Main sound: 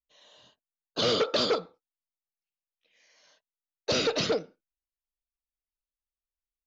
cough